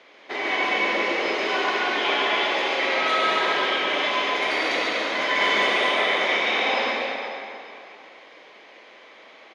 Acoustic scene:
subway station